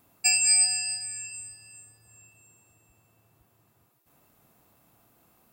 Wrench hit F#3
Recorded with DPA 4021.
A chrome wrench/spanner tuned to a F#3.